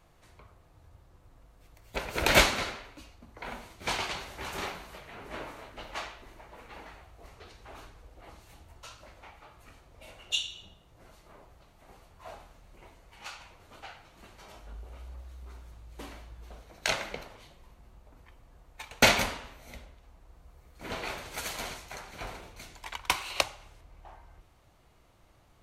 A little sound effect quickly recorded for the sound of bagging a purchase.